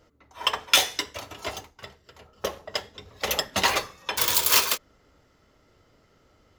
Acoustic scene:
kitchen